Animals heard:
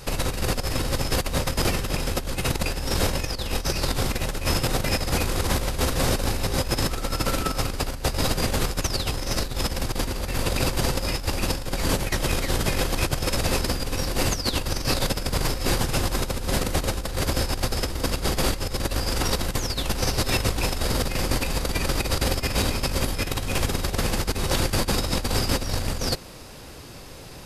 Black-chested Jay, Rufous-collared Sparrow